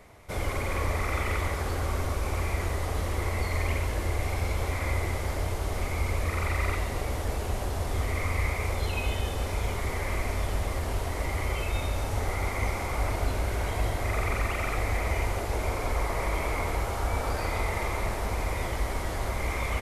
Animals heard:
Wood Thrush